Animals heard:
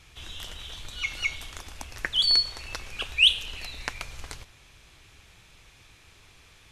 Iiwi